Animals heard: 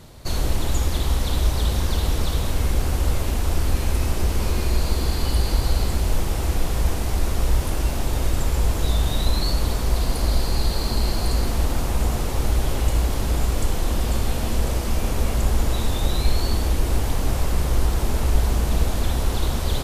Eastern Wood pewee, Ovenbird, Pine Warbler